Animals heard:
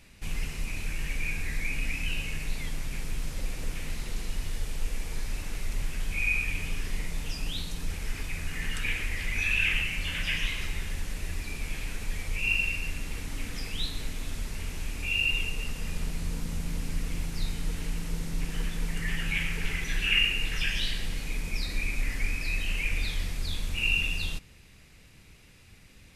Apapane, Iiwi, Omao, Red-billed Leiothrix